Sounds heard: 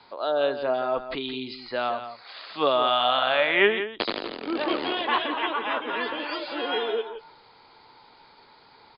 laughter, human voice